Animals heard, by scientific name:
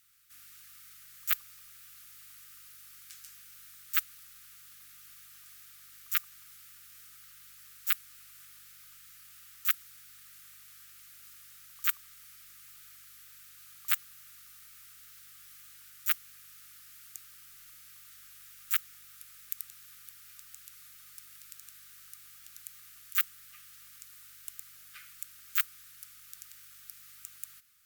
Phaneroptera falcata